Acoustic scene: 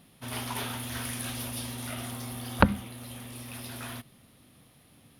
restroom